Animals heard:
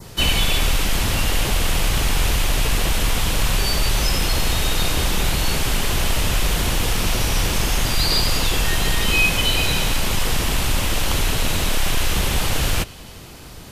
Black-throated Green Warbler, Eastern Wood pewee, Hermit Thrush, Wood Thrush